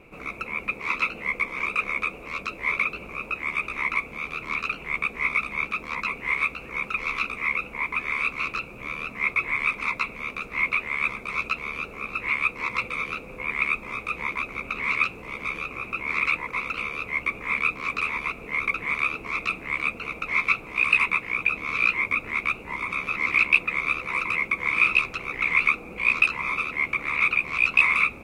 sherman frogs 06 04mar2010
Recorded March 4th, 2010, just after sunset.
frogs, california, sherman-island, ambient